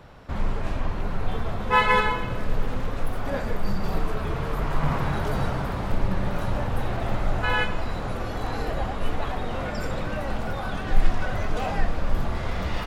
A walk in the Sunday Market with lots of people around selling all sort of stuff. Lots of People calling to sell with little traffic, parrots, coffee sellers and music changing in the background
Recorder with premium Shoeps Stereo Mic Setup into a 788 Sound Devices mixer.